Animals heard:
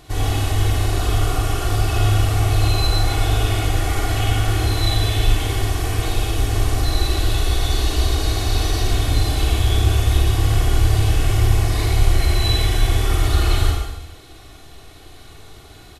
American Crow, Black-capped Chickadee, Ovenbird, Red-eyed Vireo